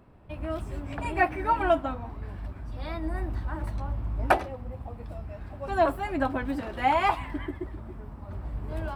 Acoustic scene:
park